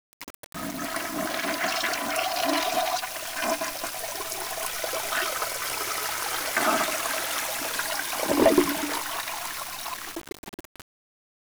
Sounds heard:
toilet flush, domestic sounds and home sounds